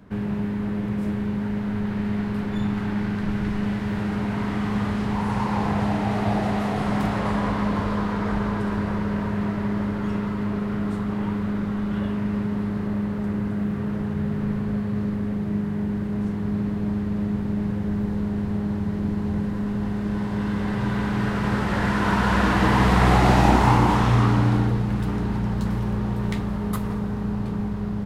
Outdoor ambience
The side of a street with a few passing cars and the buzzing of a vending machine
ambient, traffic, general-noise, ambience, roomtone